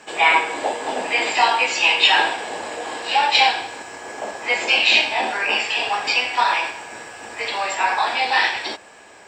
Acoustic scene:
subway